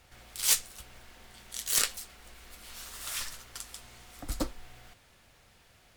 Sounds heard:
domestic sounds and home sounds